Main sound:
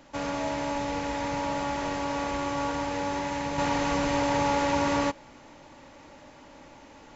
fan